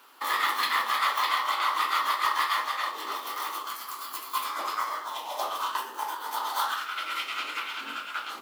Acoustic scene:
restroom